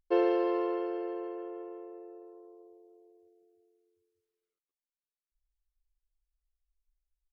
F Major piano chord recorded with a Yamaha YPG-235.